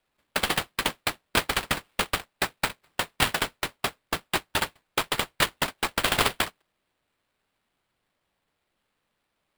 Clicks (Technology)
The clicks originated from a machine at a local grocery store where a device checks the temperature and humidity of fruits and vegetables, thought it was a unique sound that can depict computers crunching numbers.
Recorded with Samsung Galaxy Edge 7 and edited with Cakewalk by Bandlab